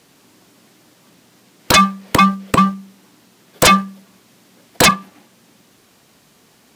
Cartoon Plug
Searched everywhere for this sound and was astonished not to find it. Very basic slap of the bare palm over the opening of an empty glass bottle, while holding the bottle in the other hand.
I don't have good equipment or environment, but I figured you all could use it anyway if there's nothing else out there.
Recorded with iPhone 4S built-in mic.
hit, pling, glass, plop, bottle, bop, smack, hand, palm, empty, glass-bottle, plug, cartoon, slap, pop